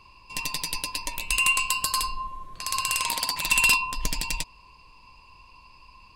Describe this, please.
Metal drain sticks
Metal drain played with plastic stick
drain, plastick-stick, metal-drain